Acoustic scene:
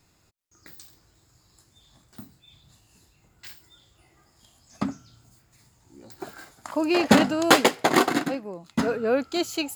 park